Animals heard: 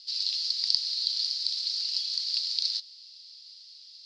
Red-eyed Vireo